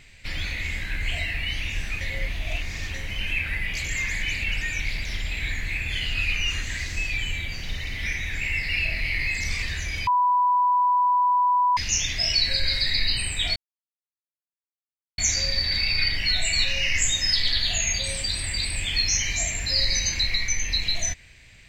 dawnchorus with cuckoo
This is part of a longer recording, I started at 4.20 am at the end of May 2009 on the outskirts of Esbjerg in Denmark. Cuckoo time, like every spring!
That's what I call a strong dawn-chorus!
AT3031 microphones, FP-24 preamp into R-09HR.
denmark, field-recording, cuckoo, birdsong, dawnchorus